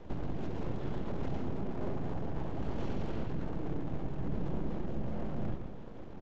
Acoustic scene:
bus